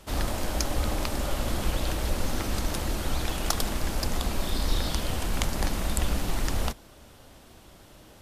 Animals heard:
Mourning Warbler, Red-eyed Vireo